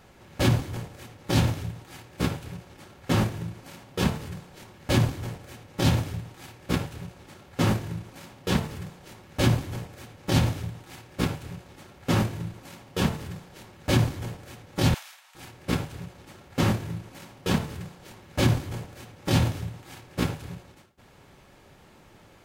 Short bursts of an artificial shovel, hitting what might appear to be hollow wood and gravel. This sound was generated by heavily processing various Pandora PX-5 effects when played through an Epiphone Les Paul Custom and recorded directly into an Audigy 2ZS.